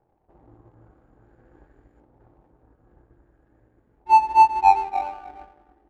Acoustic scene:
elevator